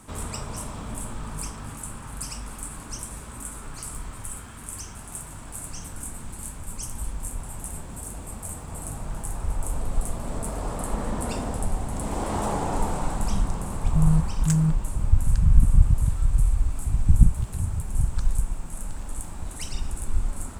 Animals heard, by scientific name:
Yoyetta australicta